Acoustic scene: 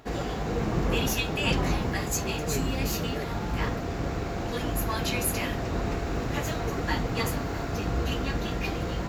subway